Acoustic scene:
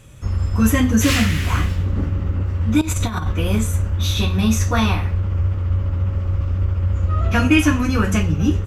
bus